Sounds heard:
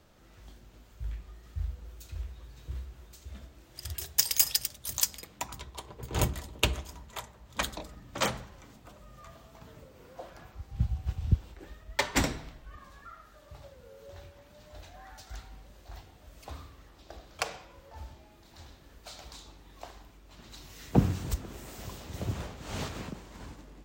door open close, footsteps, keychain, light switch